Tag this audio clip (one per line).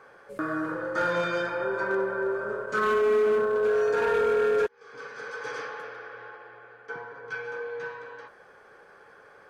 futuristic
experimental
artistic